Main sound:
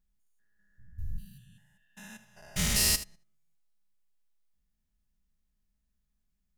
sneeze